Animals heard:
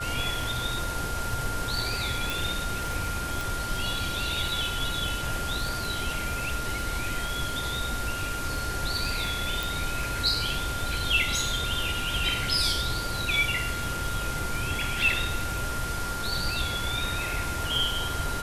Eastern Wood-Pewee, Great Crested Flycatcher, Veery